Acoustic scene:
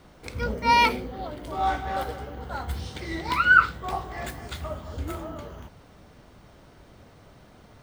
park